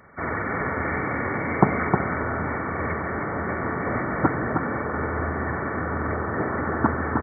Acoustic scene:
street